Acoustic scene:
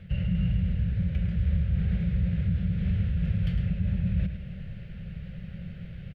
subway